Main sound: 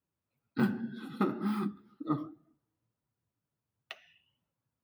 sigh